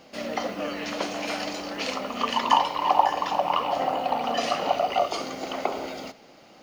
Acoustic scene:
restaurant